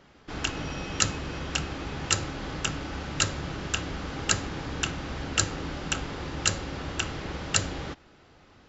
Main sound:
valve